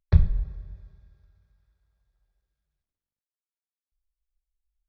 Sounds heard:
bass drum, drum, percussion, musical instrument, music